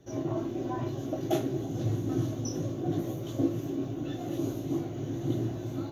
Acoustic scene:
subway